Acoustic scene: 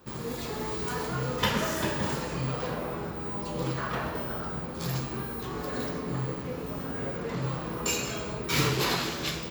cafe